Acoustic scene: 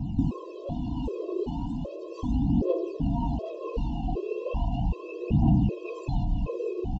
subway